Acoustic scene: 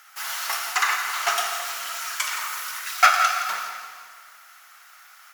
kitchen